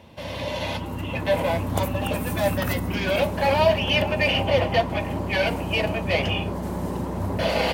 atmos boat
atmos and some conversations on a small boat trip in Antalya Turkey
atmos, boat, radio